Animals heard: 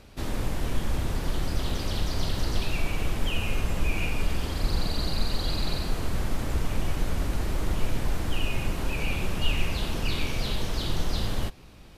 American Robin, Ovenbird, Pine Warbler, Veery